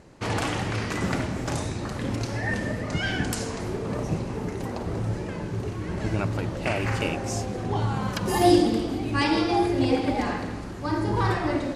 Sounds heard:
applause, human group actions